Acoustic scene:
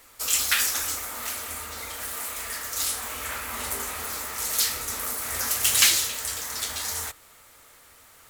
restroom